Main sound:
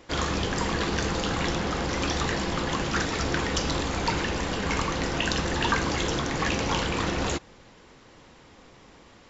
pump